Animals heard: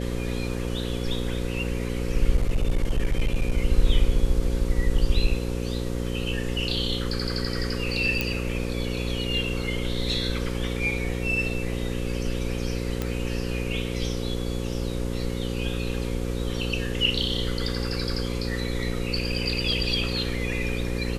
Apapane